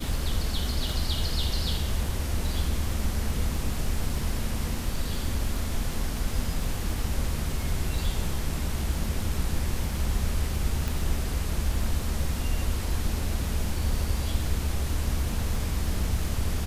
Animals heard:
Black-throated Green Warbler, Hermit Thrush, Ovenbird, Yellow-bellied Flycatcher